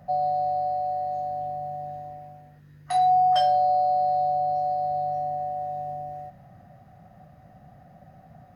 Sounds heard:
bell ringing